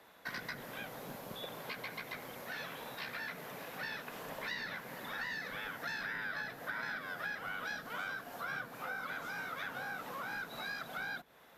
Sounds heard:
gull and seagull, bird vocalization and bird call and bird song, bird, wild animals, animal